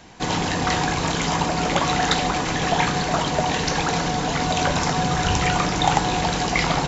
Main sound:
pump